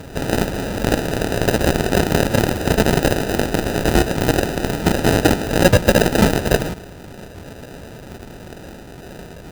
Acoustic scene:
restaurant